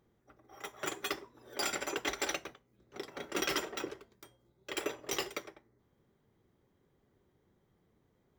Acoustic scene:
kitchen